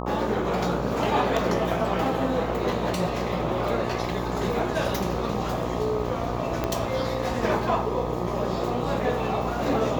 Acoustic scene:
cafe